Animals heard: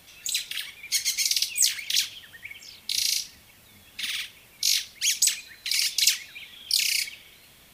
White-browed Sparrow-Weaver